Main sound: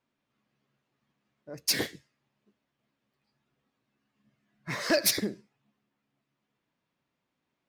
sneeze